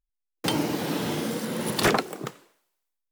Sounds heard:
drawer open or close, domestic sounds and home sounds